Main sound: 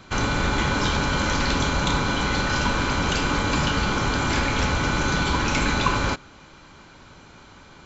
pump